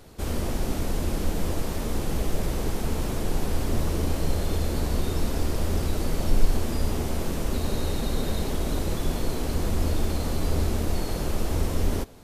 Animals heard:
Winter Wren